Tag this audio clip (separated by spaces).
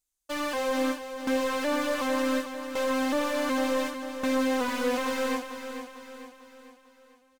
162-bpm distorted hard synth